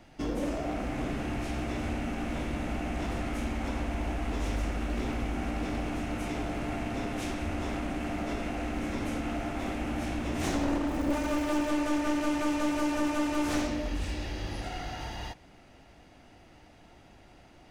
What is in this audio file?
An old Soviet/Russian elevator running on low speed.
Before an elevator reaches the stop point it enters precise stop point when its motor switches to the lower speed. When it runs on low speed it produces pretty industrial sound.
This is elevator nr. 2 (see other similar sounds in my pack 'Russian Elevators')
elevator, engine, hum, industrial, machine, mechanical, motor, noise